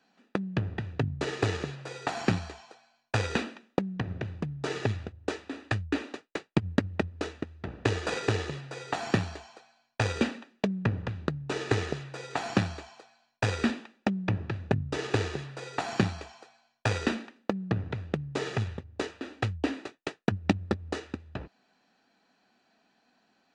75 bpm Acoustic Broken Tube Attack loop 8
ATTACK LOOPZ 02 is a loop pack created using Waldorf Attack drum VSTi and applying various amp simulator (included with Cubase 5) effects on the loops. I used the Acoustic kit to create the loops and created 8 differently sequenced loops at 75 BPM of 8 measures 4/4 long. These loops can be used at 75 BPM, 112.5 BPM or 150 BPM and even 37.5 BPM. Other measures can also be tried out. The various effects are all quite distorted.
4, 75bpm, drumloop